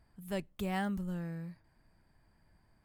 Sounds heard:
female speech and woman speaking, speech, human voice